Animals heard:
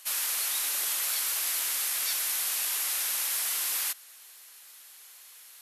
Hawaii Amakihi